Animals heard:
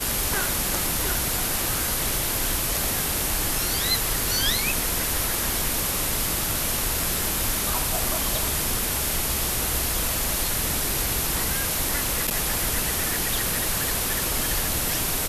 Erckel's Francolin, Hawaii Amakihi, Wild Turkey